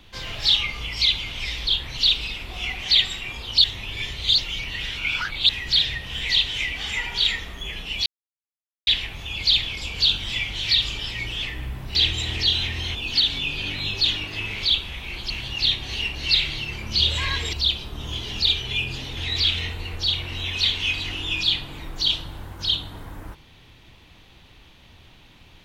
suburban atmos many birds
Suburban atmos. Wind through trees, bird calls.